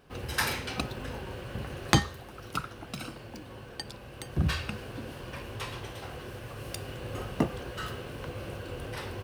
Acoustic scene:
restaurant